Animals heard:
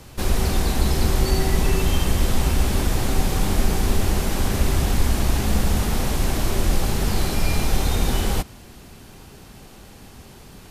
Black-throated Blue Warbler, Hermit Thrush, Winter Wren